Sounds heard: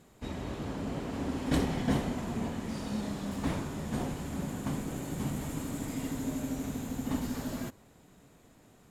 subway and metro and underground, rail transport, vehicle